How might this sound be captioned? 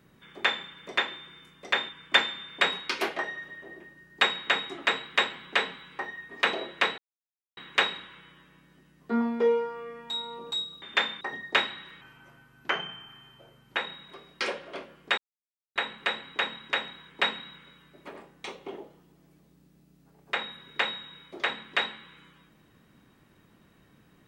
Piano tuning, highest notes, plink sound.